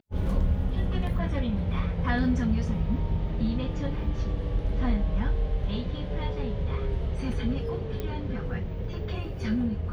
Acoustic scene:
bus